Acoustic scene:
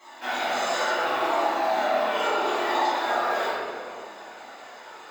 cafe